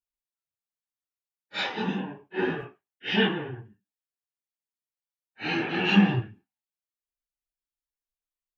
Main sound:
throat clearing